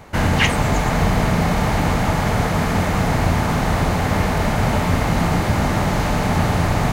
20100307.city.blackbird
Blackbird singing at dawn (or was it the dead of night?), on top of a roof, plus distant traffic rumble. Recorded on a chilly sunday morning near Gran Via (Madrid, Spain). Olympus LS10 internal mics